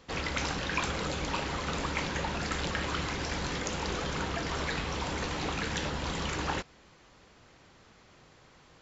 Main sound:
pump